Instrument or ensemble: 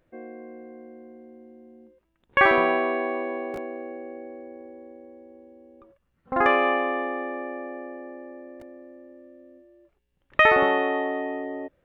electric guitar